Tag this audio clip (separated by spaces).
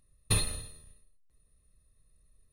short stab